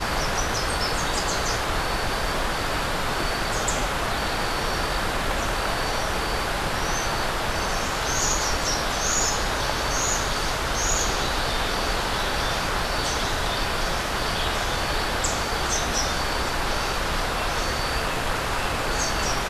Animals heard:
Buff-throated Saltator, Rufous-capped Warbler